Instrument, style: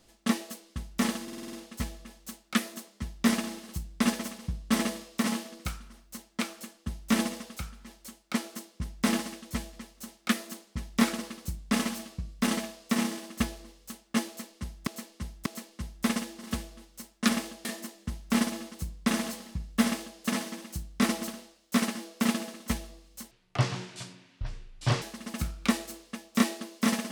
drum kit, neworleans